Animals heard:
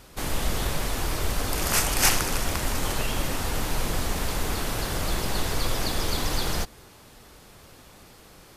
Ovenbird, Scarlet Tanager